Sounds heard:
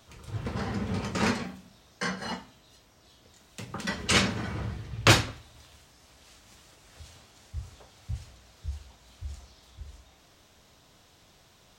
cutlery dishes, footsteps, wardrobe drawer open close